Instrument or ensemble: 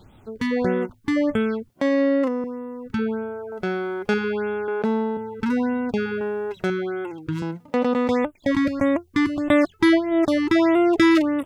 acoustic guitar